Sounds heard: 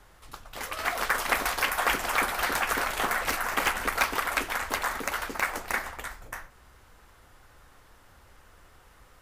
applause, cheering, clapping, human group actions, hands